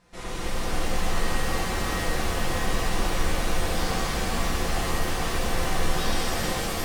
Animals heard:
Hawaii Amakihi